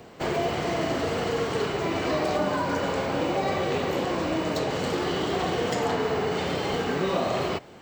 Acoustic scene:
subway station